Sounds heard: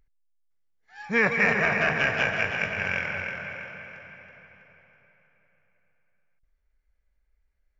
laughter, human voice